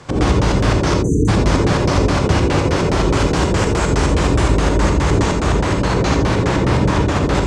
Medellin City Atmosphere Stereo
Ambience o atmosphere from Medellin with cars passing by and the city-noise Stereo. Recorded with Zoom H3-VR.
Atmosphere, City-Sound, Urban, Ambience, City-Noise